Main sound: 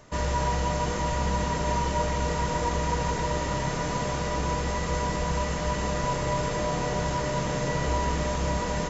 fan